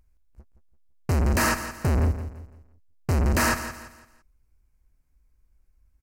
MOV. bet 2 120
computer beat Logic
120-bpm, beat